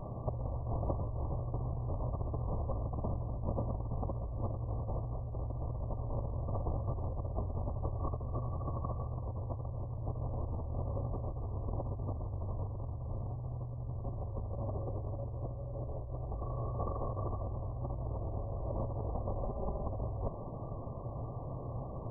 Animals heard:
unidentified bird